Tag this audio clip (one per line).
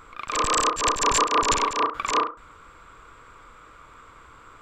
glitch
random